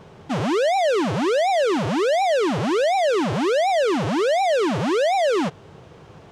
Siren effect made with PC Speaker beeps. (From 99 sq.hz to 800sq.hz (10 step) and vice versa.